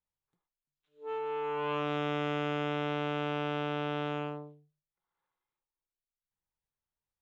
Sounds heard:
wind instrument and woodwind instrument, musical instrument, music